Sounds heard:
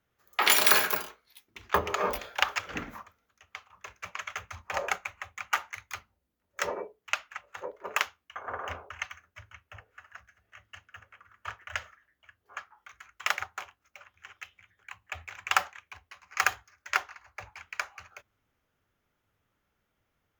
keyboard typing, keychain